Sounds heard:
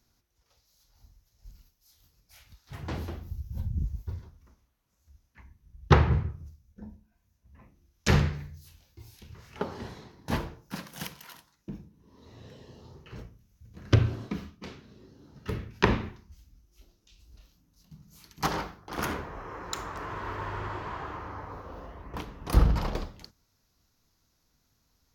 footsteps, wardrobe drawer open close, window open close